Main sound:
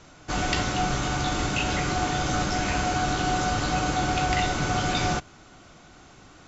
pump